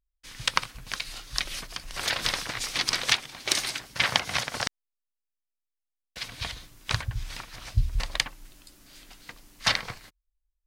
messing with paper
A recording of myself turning a piece of paper over in my hands and rustling it as if reading a letter or studying papers. There are a couple of 'scrumpling' sounds as the pages are thrown away.
reading, pages, turning, working, rustling, paper, studying